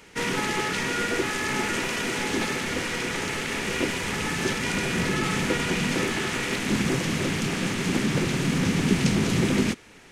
This is a recording made back in 1981 onto open reel tape dubbed to TDK Metal cassette tape.Two condenser mikes resting in a partially open window to record storm.... luckily for me, the recording was enhanced by the sound of a passing fire engine... in fact two!Tho it was raining so hard, I think the fire was probably out before they got to the scene!
engine, fire, fire-engine-siren, old-style-english-fire-engine-siren, rain-on-window, siren, storm, thunderstorm, thunderstorm-with-fire-engine-passing